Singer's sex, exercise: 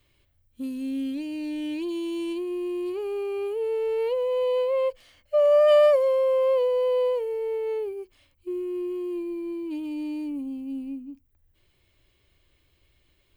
female, scales